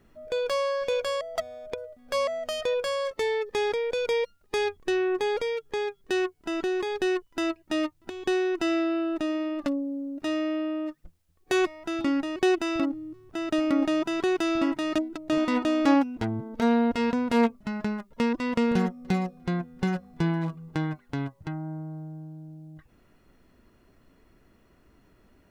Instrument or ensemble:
acoustic guitar